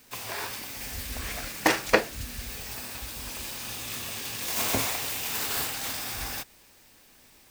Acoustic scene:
kitchen